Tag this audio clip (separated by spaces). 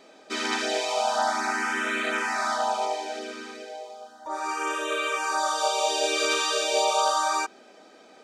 analogue Phaser strings Solina chords